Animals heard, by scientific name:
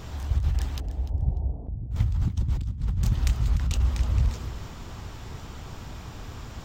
Trimerotropis verruculata